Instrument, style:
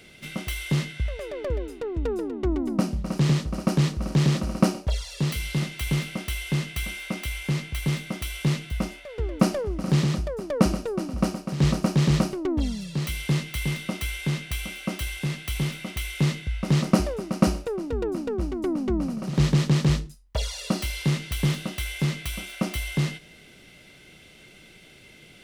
drum kit, afrocuban